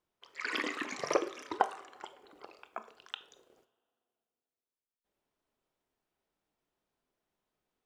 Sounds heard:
water